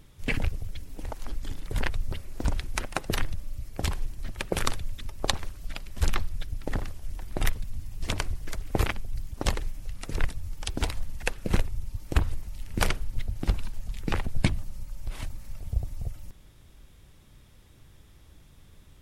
live recording of walking on a creaking, wood floor
field-recording, floor, footsteps, walk, wood